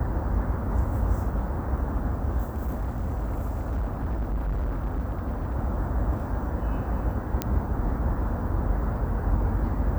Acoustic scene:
park